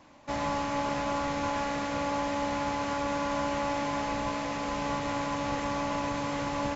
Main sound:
fan